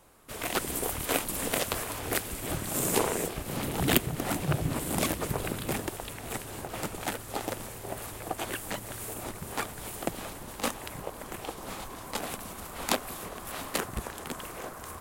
sheep chewing gras
ambiance, chewing, field-recording, gras, nature, sheep, summer